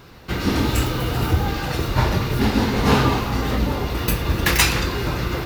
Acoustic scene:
restaurant